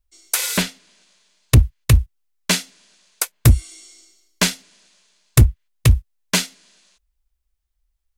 beat with snare 4 4 125bpm blobby type kick fizzy hats 3456-3466
beat with snare 4 4 125bpm blobby type kick fizzy hats
quantized, groovy, loop, beat, percs, drum, dance, drum-loop